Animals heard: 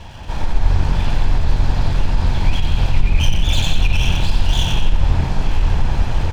Ovenbird, Red-eyed Vireo, Scarlet Tanager